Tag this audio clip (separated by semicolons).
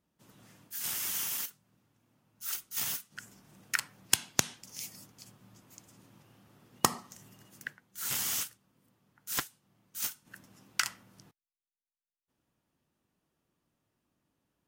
Spray; OWI; Deodorant